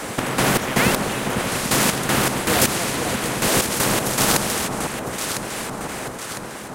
Bob Ulrich Shuttle Launch
This is a field recording, from the observation area, of the Space Shuttle STS130 launch of 2/8/2010. It includes crowd noise before and after the actual launch itself. Launch time was 4:14 AM, EST.
Bob Ulrich made this recording using a mini-disk recorder and a Crown SASS-P MKII Stereo PZM microphone.
ambience, launch, shuttle